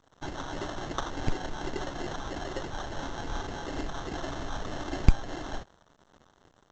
Bako National Park, Borneo Island, Rain Forest Ambience near a water stream daytime 01.10.2013 Roland R-26 XY Mics
Recording made with Roland R-26 XY Mics at Bako National Park, Borneo Island, Rainforest ambience near a water stream during daytime of 01.10.2013
Very loud cicadas included
ambience, Borneo, cicadas, exotic, field-recording, insects, jungle, loud, Malaysia, rainforest, stream, tropical, water